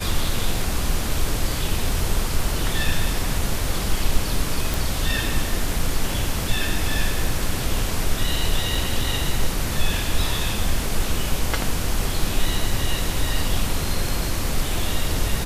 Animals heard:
Blue Jay, Ovenbird, Red-eyed Vireo, Yellow-bellied Sapsucker